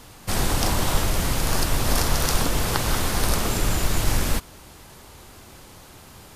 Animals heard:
Golden-crowned Kinglet